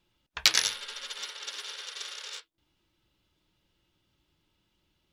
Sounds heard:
coin (dropping), domestic sounds and home sounds